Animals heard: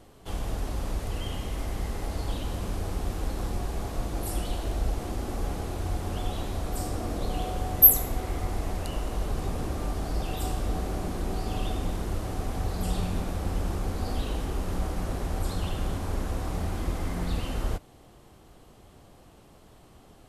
Red-eyed Vireo